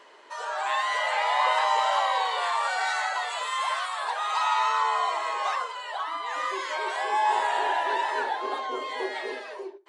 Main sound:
shout